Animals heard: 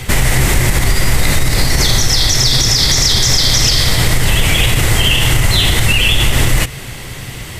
Eastern Wood pewee, Ovenbird, Red-eyed Vireo, Scarlet Tanager